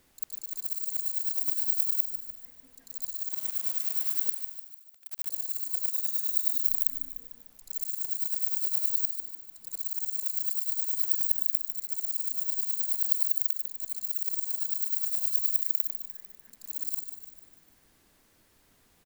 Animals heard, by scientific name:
Parnassiana tymphrestos